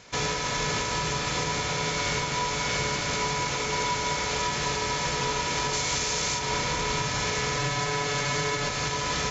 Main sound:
pump